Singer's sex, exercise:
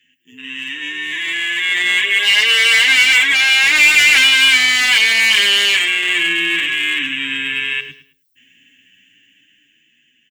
male, scales